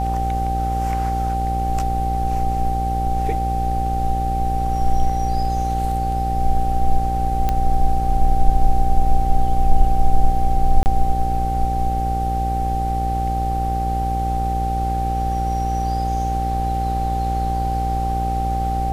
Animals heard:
Black-throated Green Warbler, Yellow-rumped Warbler